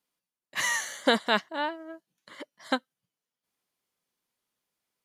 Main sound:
laughter